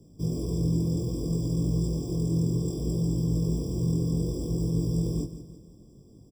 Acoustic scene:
kitchen